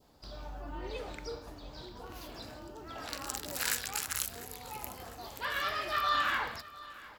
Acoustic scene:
park